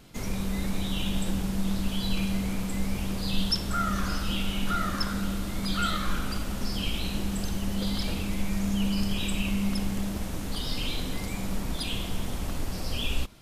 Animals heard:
American Crow, Black-capped Chickadee, Hairy Woodpecker, Red-eyed Vireo, Tufted Titmouse